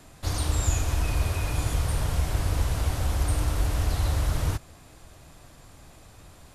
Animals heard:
Tufted Titmouse